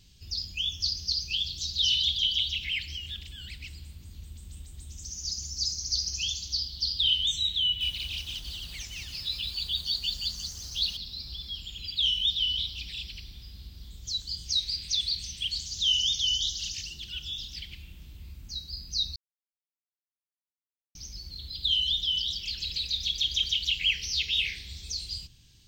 Linnunlaulu, lintuja metsässä / Birdsong, birds singing lively in the woods in the spring, e.g. redwing, chaffinch, wood warbler, pied flycatcher
Linnut laulavat vilkkaasti metsässä, kevät, mm. punakylkirastas, peippo, sirittäjä, kirjosieppo.
Paikka/Place: Suomi / Finland / Lohja, Karkali
Aika/Date: 09.05.1996
Birds, Birdsong, Field-Recording, Finland, Finnish-Broadcasting-Company, Linnunlaulu, Linnut, Luonto, Nature, Soundfx, Spring, Tehosteet, Yle, Yleisradio